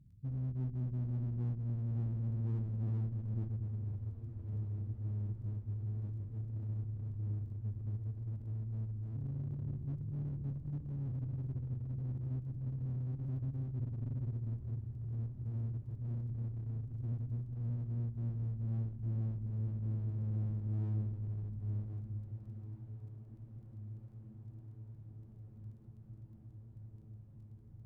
horror ambience deep
Sound for a background, noise like, deep and bass accented sample.
sound, horror